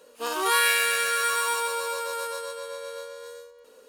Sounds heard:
harmonica, musical instrument, music